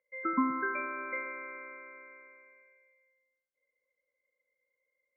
Puzzle Game Victory Melody
win, beep, bloop, end, click, synth, game, game-menu, uix, startup, application, menu, puzzle, lose, mute, bleep, correct, clicks, sfx, event, ui, gui, timer, blip, achievement, button, buttons